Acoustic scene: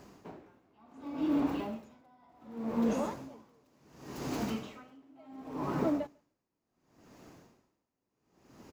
subway station